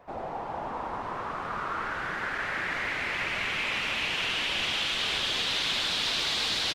A bunch of various filtersweeps I created in Adobe Audition by generating whitenoise and using the filtersweep plugin. Useful for creating build-ups.
build-up, filter, filtersweep, noise, sweep, white, whitenoise